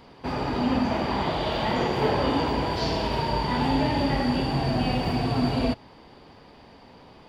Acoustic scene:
subway station